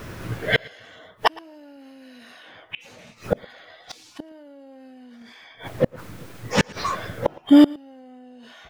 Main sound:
sigh